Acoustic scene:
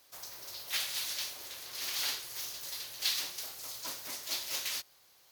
restroom